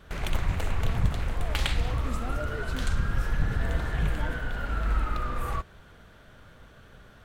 Musicians playing a traditional Scot tune with drums bagpipes, etc at The Mound, Edinburgh. Soundman OKM > Sony MD > iRiver H120
summer, street-musicians, field-recording, ambiance